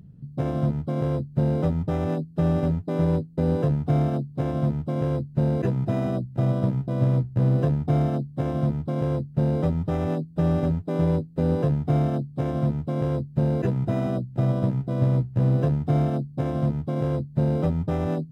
8 bit game loop 003 simple mix 4 long 120 bpm
beat, music, loops, electro, gameloop, gameboy, loop, nintendo, 8bit, drum, 120, electronic, josepres, 8-bits